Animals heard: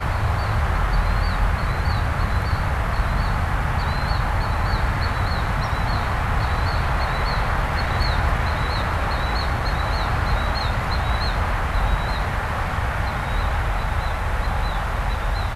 Killdeer